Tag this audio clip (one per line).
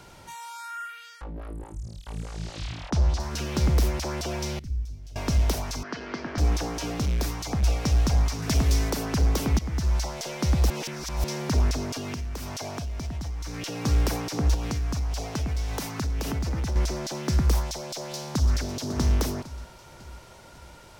bass
music
dance
club
dubstep